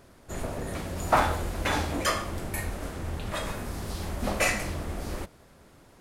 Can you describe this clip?
Traditional restaurant. People talking in Japanese. Cutlery. Clock alarm.
20120807